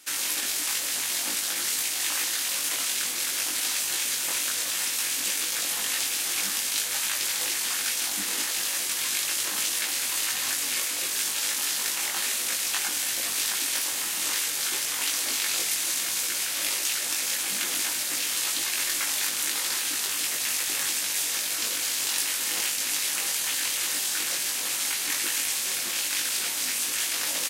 Recording of the flow of water in a waterfall.
Lastly, if you appreciate my work and want to support me, you can do it here:
Buy Me A Coffee
ambiance, ambience, ambient, bird, birds, birdsong, brook, creek, europe, field-recording, flow, flowing, forest, melt-water, mountain, nature, relaxing, river, sardinia, spring, stream, trickle, water, waterfall, wild, woods